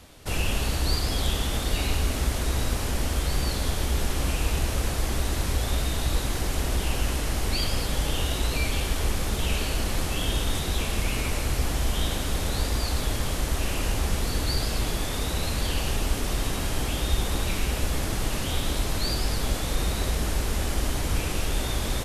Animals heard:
Eastern Wood-Pewee, unidentified bird